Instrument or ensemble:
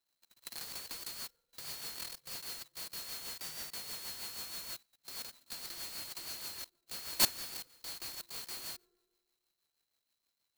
acoustic guitar